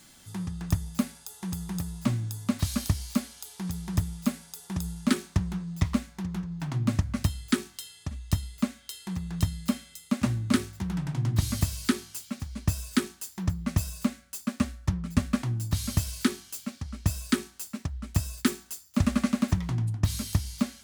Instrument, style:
drum kit, jazz